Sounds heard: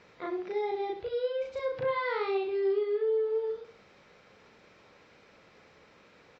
singing, human voice